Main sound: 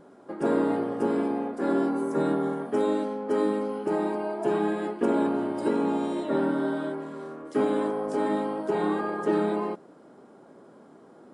piano